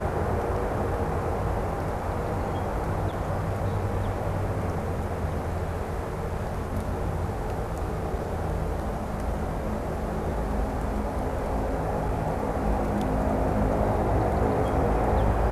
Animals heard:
Song Sparrow